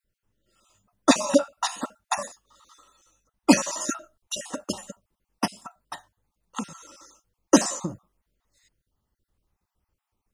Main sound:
cough